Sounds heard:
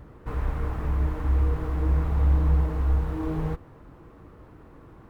motorcycle, accelerating and revving and vroom, motor vehicle (road), vehicle, engine